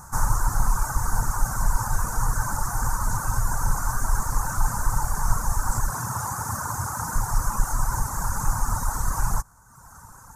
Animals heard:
Red-eyed Vireo